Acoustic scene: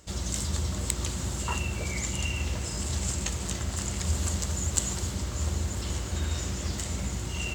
park